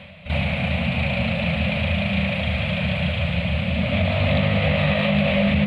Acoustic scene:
street